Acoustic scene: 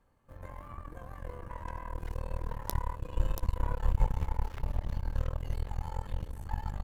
car